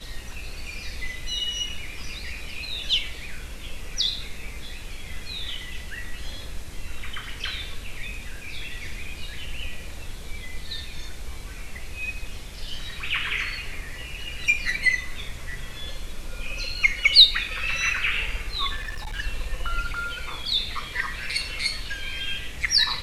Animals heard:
Iiwi, Omao, Red-billed Leiothrix